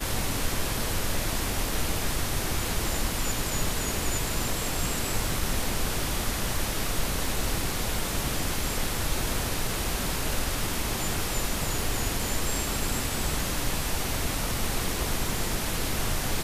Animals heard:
Golden-crowned Kinglet